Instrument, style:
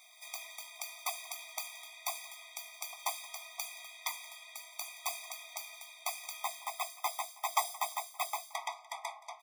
drum kit, rock